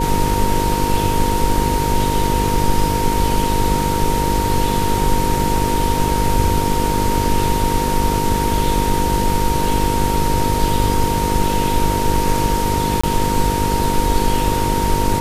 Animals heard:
Red-eyed Vireo